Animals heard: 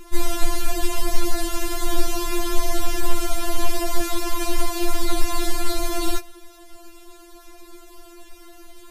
Ovenbird